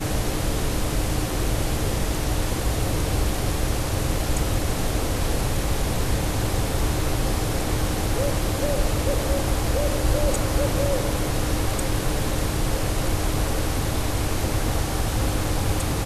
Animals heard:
Barred Owl